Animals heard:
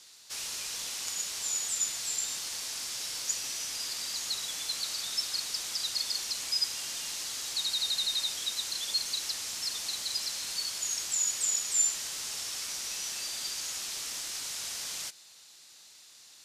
Black-throated Green Warbler, Golden-crowned Kinglet, Swainson's Thrush, Winter Wren